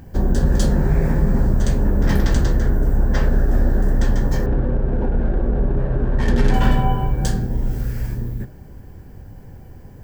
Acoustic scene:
elevator